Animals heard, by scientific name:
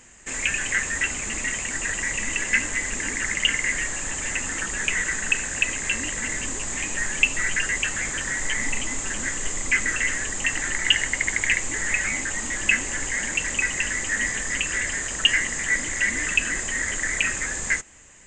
Boana bischoffi, Leptodactylus latrans, Sphaenorhynchus surdus